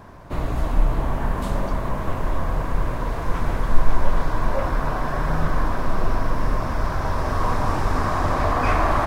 Street sounds 01
City street sounds.
City, Transport